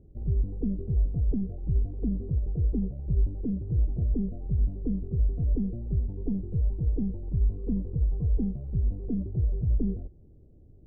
Weird electronic loop
Created with sequenced instruments within Logic Pro X.
dnb, drum-and-bass, edm, electronic, heavy, loop, loops, music